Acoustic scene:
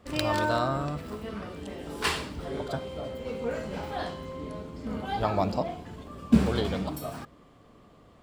restaurant